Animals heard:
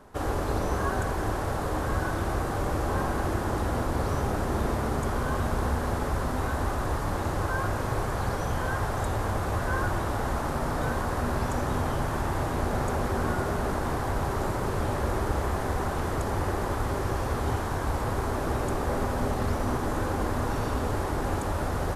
Canada Goose